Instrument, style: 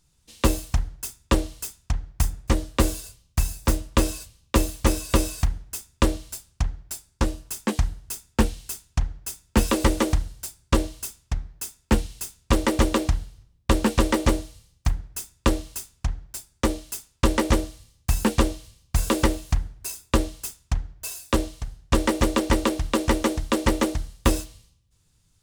drum kit, rock